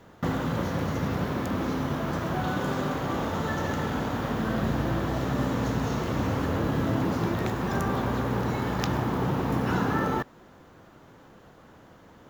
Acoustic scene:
street